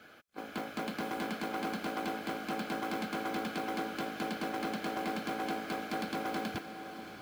Bassline criada usando LMMS. Gravada usando smartphone Galaxy S7, audio recorder for Android. Bassline de minha autoria. Programa LMMS versão 1.1.3. usando o instrumento Kicker.
electronic, loop, Linux